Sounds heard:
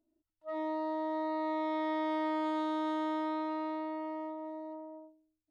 wind instrument and woodwind instrument, musical instrument, music